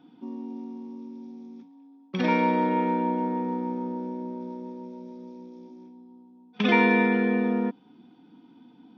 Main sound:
guitar